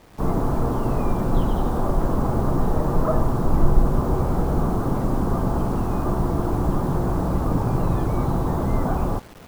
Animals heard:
Golden-faced Tyrannulet, Rufous-collared Sparrow